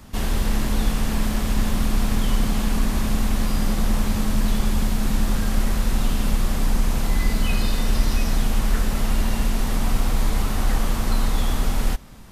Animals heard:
Blue-headed Vireo, Hermit Thrush, Northern Parula